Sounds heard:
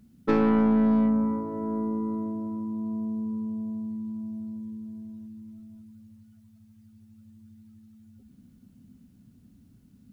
guitar, plucked string instrument, musical instrument, music